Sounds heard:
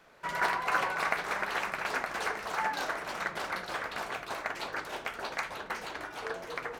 applause, human group actions